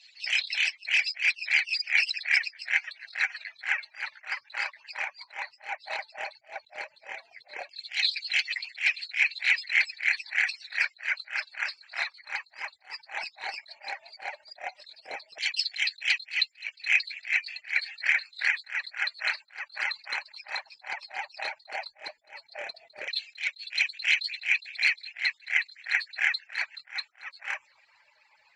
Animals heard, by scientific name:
Dendropsophus minutus, Dendropsophus nanus, Physalaemus albonotatus, Scinax fuscovarius